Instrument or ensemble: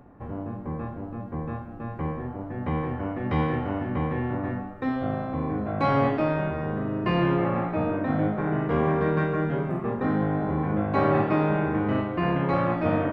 solo piano